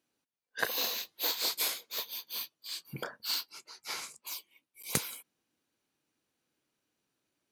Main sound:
sniff